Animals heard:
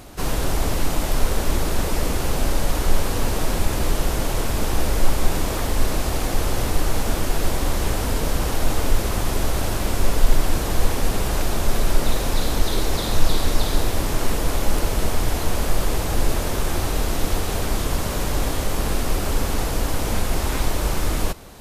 Ovenbird